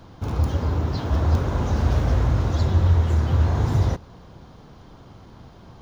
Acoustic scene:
residential area